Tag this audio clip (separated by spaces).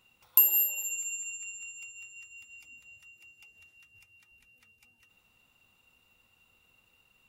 carriage chimes clock